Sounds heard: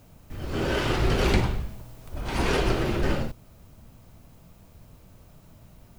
sliding door, door, domestic sounds and home sounds